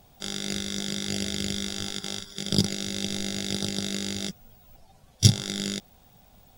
An Arc Welder, zapping.
arc-welder, electric, electricity, electric-shock, shock, welder, zap, zapping